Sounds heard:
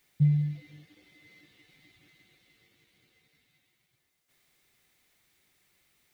guitar, plucked string instrument, musical instrument, music